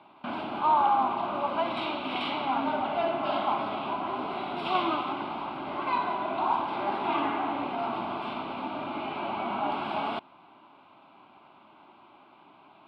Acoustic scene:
crowded indoor